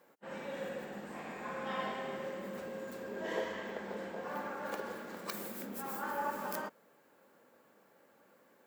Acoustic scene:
elevator